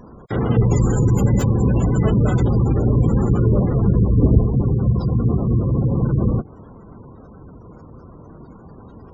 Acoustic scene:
subway